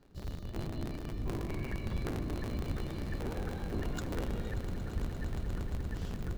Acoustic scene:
car